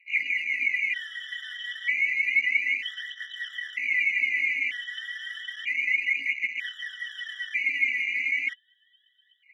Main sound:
bird chirp